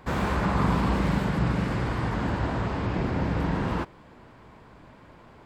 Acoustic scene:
street